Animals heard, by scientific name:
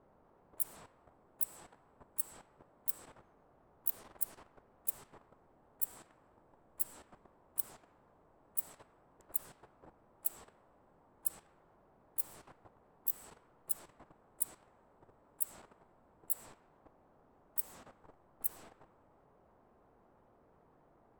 Pholidoptera griseoaptera